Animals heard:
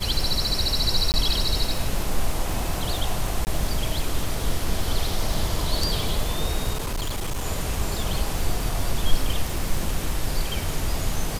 Blackburnian Warbler, Brown Creeper, Eastern Wood pewee, Ovenbird, Pine Warbler, Red-eyed Vireo